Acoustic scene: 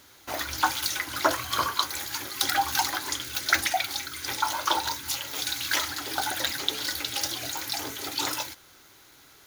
kitchen